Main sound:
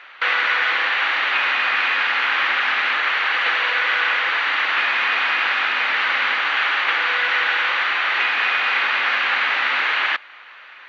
slide rail